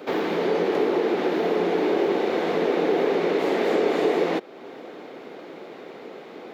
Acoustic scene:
subway